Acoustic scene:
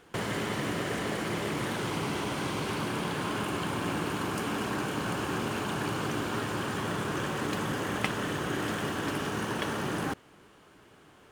park